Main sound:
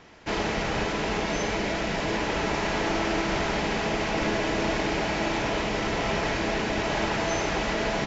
fan